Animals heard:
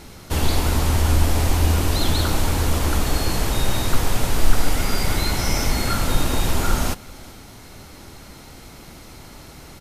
American Crow, Black-capped Chickadee, Black-throated Green Warbler, Brown Creeper, Red-eyed Vireo